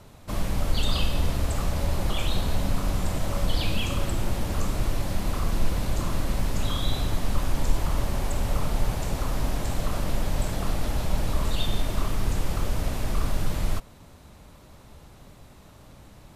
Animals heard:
Red-eyed Vireo, Unknown Mammal